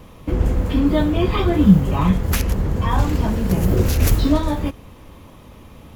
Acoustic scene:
bus